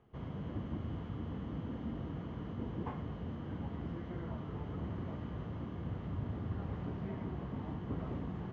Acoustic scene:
subway